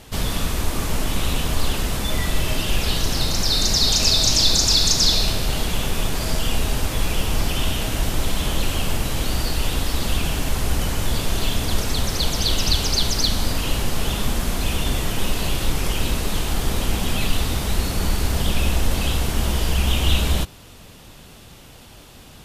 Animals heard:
Eastern Wood pewee, Ovenbird, Red-eyed Vireo, Wood Thrush